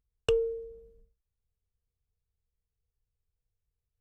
SanzAnais 70 A#3 -doux
a sanza (or kalimba) multisampled
african, kalimba, percussion, sanza